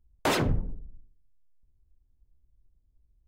Light Blaster Weapon
Rikochet, Machine, SciFi, Rifle, Bang, Pew, Shoot, Heavy, Light, Shot, Fire, Pulse, Blaster, Loud, Gunshot, Laser, Gun, videgame